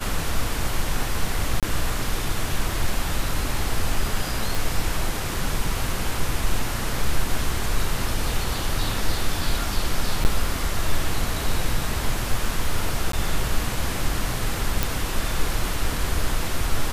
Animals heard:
Black-throated Green Warbler, Blue Jay, Eastern Wood pewee, Ovenbird